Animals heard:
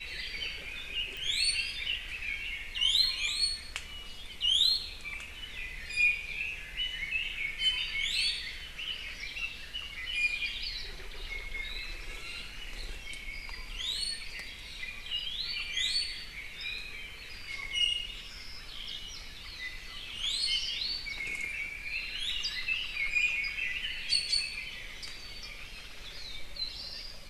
Apapane, Hawaii Akepa, Iiwi, Omao, Red-billed Leiothrix